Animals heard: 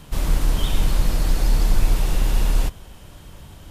Red-eyed Vireo, Red-winged Blackbird